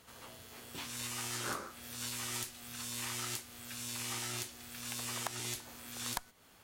Short recording of a Jacob's Ladder constructed by a friend of mine.
This was taken from the audio track of a video shoot. Recorded with the internal microphone of a Sony DCR-TRV8 Handycam.
Still frame from the video: